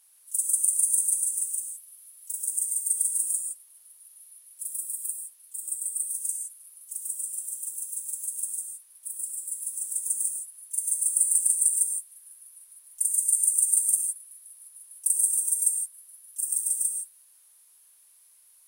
Very strong sounding grasshopper. When I rode home from work at 11 a.m. I heard a strong sounding grasshopper in a neighbor's busch I run into my house and picked up my recorder and mic and run out tried coming closest possible for good sound, but it was a little too close because the hopper become silent.
But this is recorded before that :)
Eqipment used;
Recorder Zoom H4n pro
Microphone Sennheiser shotgun MKE 600
Rycote Classic-softie windscreen
Software Wavelab
general-noise, grasshopper, insects, mke, garden, bushes, grasshoppers, forest, h4n, ambiance, nature, ambient, sennheiser, field-recording, ambience, 600, zoom, summer